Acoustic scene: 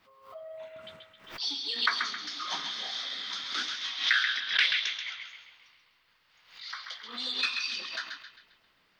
elevator